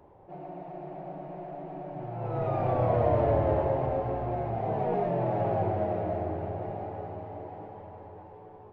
Something i did last year on me computer whilst just working out how to use logic audio, methinks. From the filename, i obviously thought it sounded a bit like the THX sound.